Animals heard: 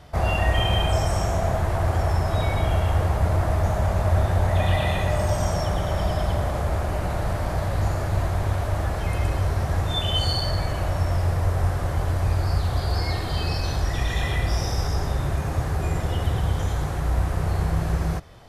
American Goldfinch, Common Yellowthroat, Wood Thrush, unidentified bird